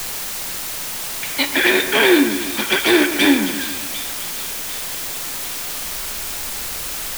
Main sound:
throat clearing